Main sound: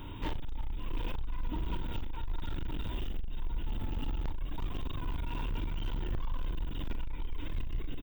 mosquito